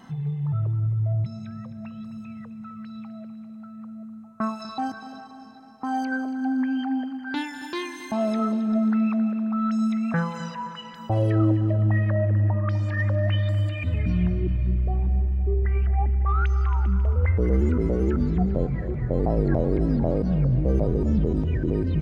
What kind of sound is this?
Soundscape Karmafied 02
Made with Korg Karma.
atmospheric, soundscape, synth